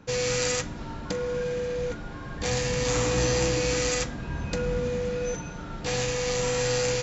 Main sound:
slide rail